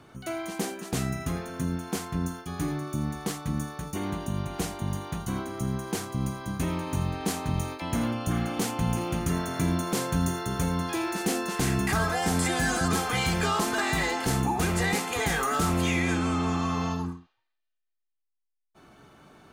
regal bank infomercial
This is a clip I created for the play/production 'Chickens'. This clip was used in the scene where a commercial was required and used as a background clip while the actor recited the ad for this commercial.
commercial, bank, tune